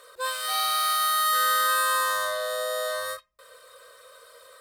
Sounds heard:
harmonica, musical instrument, music